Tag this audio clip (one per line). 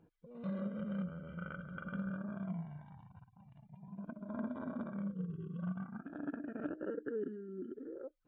Dragon
Pain
Scary